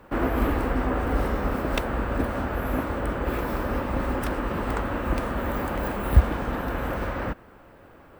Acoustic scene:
residential area